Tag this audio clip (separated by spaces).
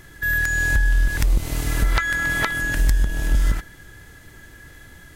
digital-dub experimental